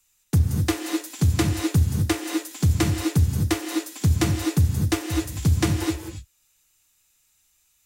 170 bpm dnb beat tuned E. Not very fat or bright in itself, but you can slice & process it further, 'cause i think it has funky roll ; ).
i've made & edited this break from various elementary components, tried to reach funky feel in ableton live. processed it with slight compression,tape saturation & some small focusrite reverb. Thanks for checkin' it out !
170BPM, ableton, beat, break, breakbeat, dnb, drum, drums, E, ethno, funky, groovy, jungle, loop, oldschool, roller, stepper, tribal, tuned